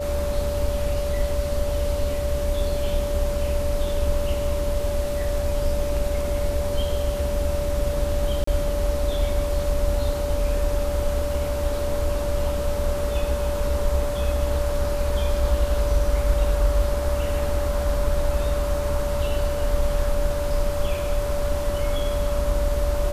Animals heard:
Red-eyed Vireo